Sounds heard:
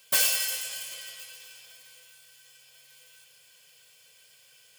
hi-hat, cymbal, percussion, musical instrument, music